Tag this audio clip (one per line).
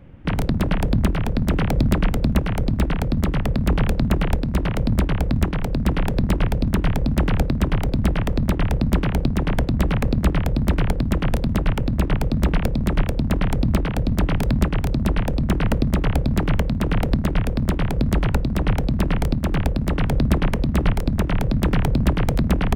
techno
loop